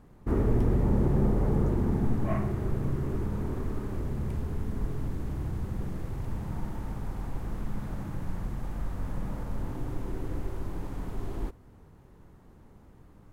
a brief encounter with a B17 Flying Fortress 'Sally B' as she flew over Belfast on the 14 Sept. 2013. General background noises include dogs barking, children playing in the distance and a garden strimmer being used nearby. Minor trim and fade at either end and normalized/exported with audacity. I have a couple more shorter clips that I will upload...